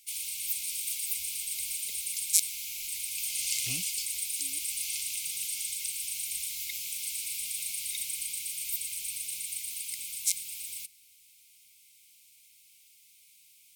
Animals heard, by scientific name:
Leptophyes albovittata